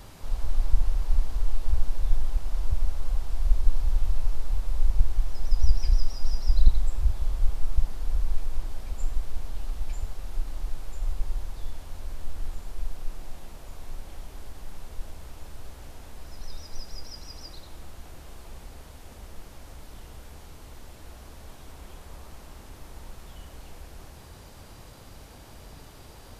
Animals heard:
Blue-headed Vireo, Yellow-rumped Warbler